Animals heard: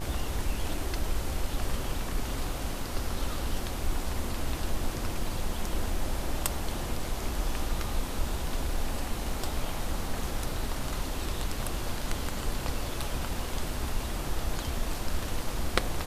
Red-eyed Vireo, Rose-breasted Grosbeak